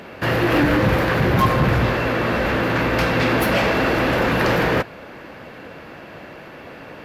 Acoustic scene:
subway station